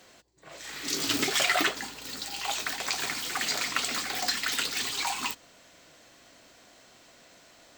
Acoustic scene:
kitchen